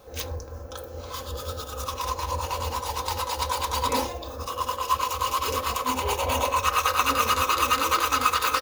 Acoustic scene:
restroom